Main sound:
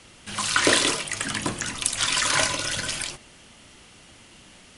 washing machine